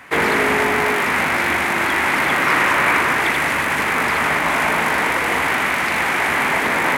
High voltage pylon - Rome
Recording carried out under a high-voltage pylon, just nearby via Pontina. Above all sound predominates noise generated by the strong electromagnetic fields, audible even to dozens of feet away and along the path of the suspended cables.
Recorded with Zoom-H4n
Registrazione effettuata sotto un traliccio dell’alta tensione a lato della via Pontina. Sopra tutti i suoni predomina il rumore generato dai forti campi elettromagnetici, udibile anche a decine di metri di distanza e lungo il percorso sospeso dei cavi.
Registrato con Zoom-H4n
magnetic, buzz, soundscape, field-recording, drone, electricity, hum